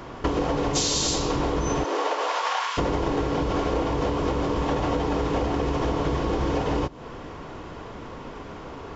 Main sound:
pump